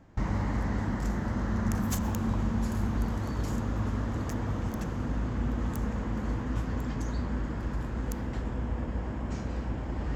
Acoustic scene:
residential area